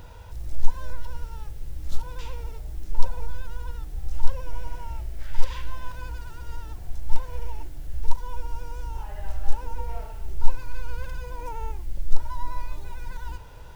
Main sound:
mosquito